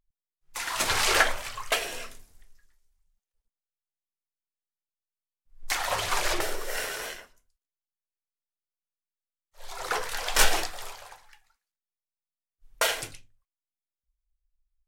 Swimming Breaking Surface
Breaking the surface of water after diving.